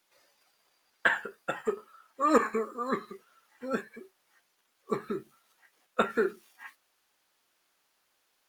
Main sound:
cough